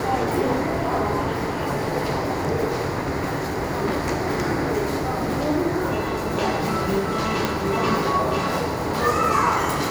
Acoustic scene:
subway station